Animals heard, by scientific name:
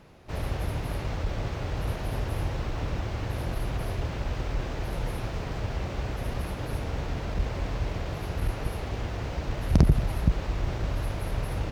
Tettigonia viridissima